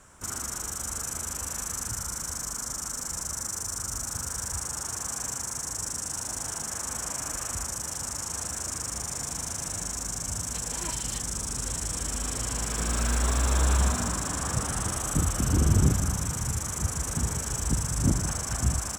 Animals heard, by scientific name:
Amphipsalta zelandica